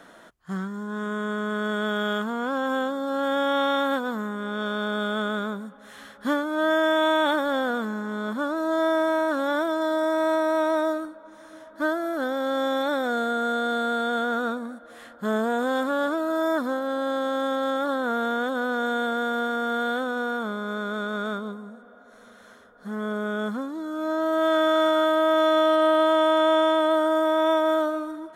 Woman Vocal Gladiator Type
woman, vocal, gladiator, vocalize